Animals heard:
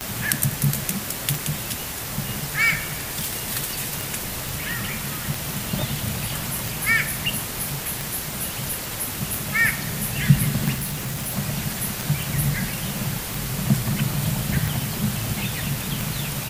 White-bellied Go-away-bird